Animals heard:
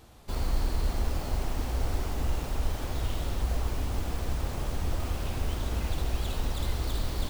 Ovenbird, Pine Warbler, Red-eyed Vireo